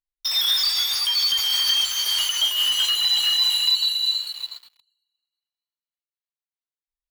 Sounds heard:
chime, bell